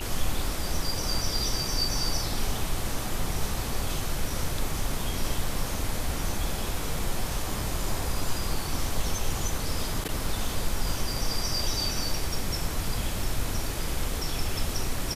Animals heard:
Black-throated Green Warbler, Red-eyed Vireo, Unknown Mammal, Yellow-rumped Warbler